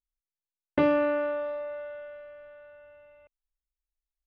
Note "Re" played by a piano